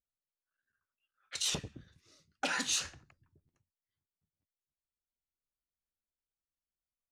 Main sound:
sneeze